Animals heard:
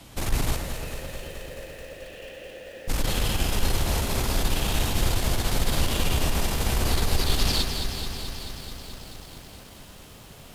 Black-throated Green Warbler, Ovenbird, Red-eyed Vireo